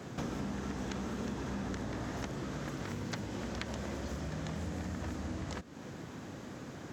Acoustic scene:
street